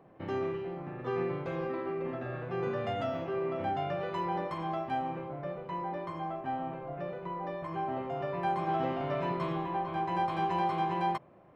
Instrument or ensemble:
solo piano